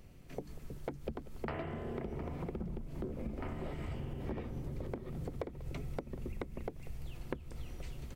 Contact mic on a door with a spring